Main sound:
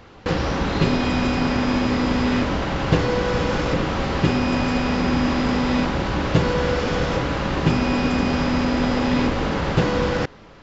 slide rail